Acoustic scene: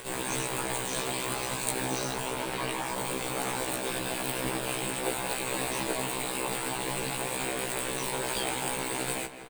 park